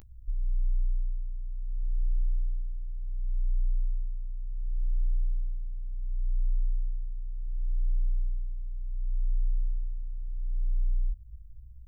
30hz sine wave
over 2 minutes of pure 30hz sine pattern for you LFE addicts out there
30, hz, sine, wave, LFE, 30hz